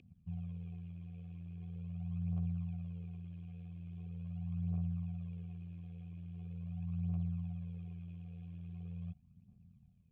Contact recording of a Seagate 1.5TB FreeAgent external USB hard drive